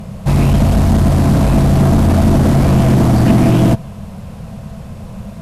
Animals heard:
Northern Cardinal